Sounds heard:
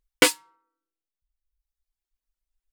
snare drum, drum, percussion, musical instrument, music